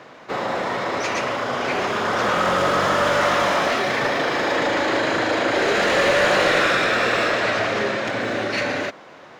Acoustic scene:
residential area